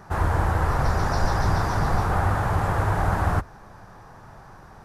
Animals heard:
Swamp Sparrow